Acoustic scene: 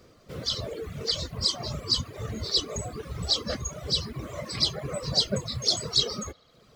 park